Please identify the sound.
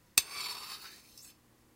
Knife scrape on another knife
blade, knife, scrape